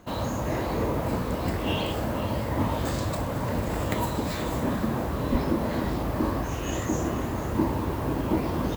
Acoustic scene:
park